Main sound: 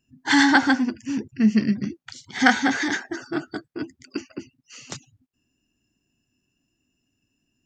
laughter